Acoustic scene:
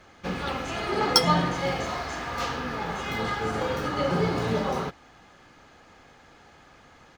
cafe